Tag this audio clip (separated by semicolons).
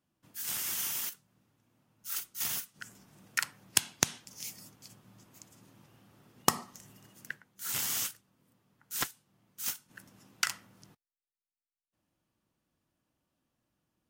Spray; OWI; Deodorant